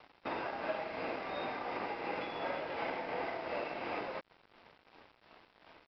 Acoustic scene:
subway station